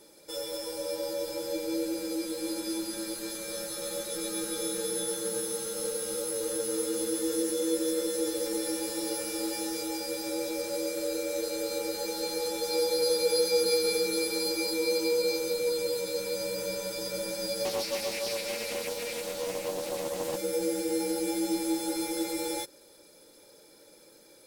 Ambient Atmosphere 02
ambient, atmosphere, dark